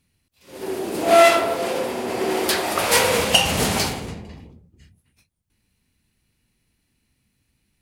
long-metal-scrape-05
Metal hits, rumbles, scrapes. Original sound was a shed door. Cut up and edited sound 264889 by EpicWizard.
bell, hammer, impact, iron, lock, metallic, nails, percussion, scrape, shield, ting